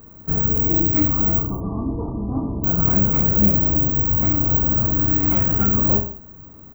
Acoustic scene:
car